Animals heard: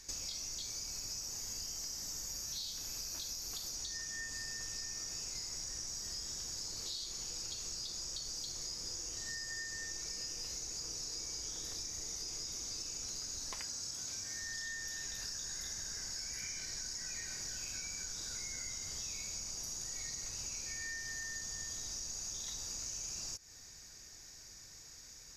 Buff-throated Woodcreeper, Hauxwell's Thrush, unidentified bird